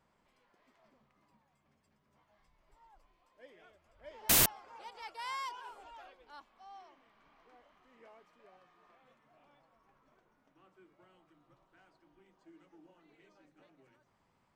JMstatechampionshipgame3 defense LibertyUniversity Dec2011
The state championship game for VHSL AA div3: James Monroe (my alma mater) v Brookville at the Liberty University football stadium. The recording is taken on the James Monroe side of the stands. The crowd cheers for the defense, the band is playing, TCB is a common school cheer it simultaneously stands for "Tough City Boys" and "Taking Care of Buisness". I was a great game and the crowd was really into it here in the third quarter.
James-Monroe-High-School, TCB, cheering, crowd, defense, football, state-championship